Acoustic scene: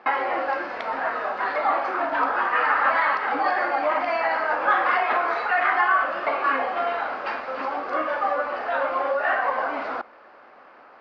restaurant